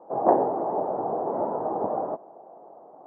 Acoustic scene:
elevator